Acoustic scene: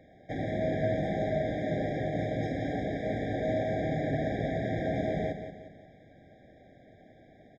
elevator